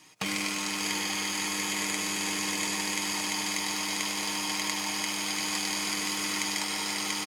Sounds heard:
power tool, tools